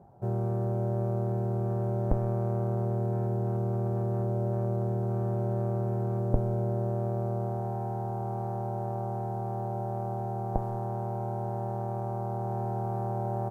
impro recorded wt redsquare
analo semi modular synth redsquare v2 (analog solutions)